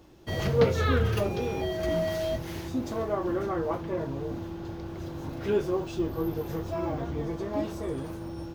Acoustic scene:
bus